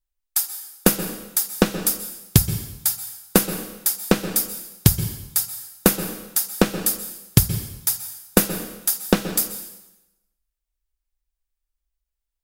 A drum pattern in 5/4 time. Decided to make an entire pack up. Any more patterns I do after these will go into a separate drum patterns pack.
4, kit, drum, 5-4, 5, pattern, full